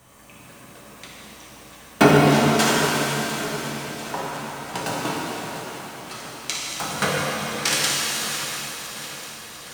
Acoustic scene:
kitchen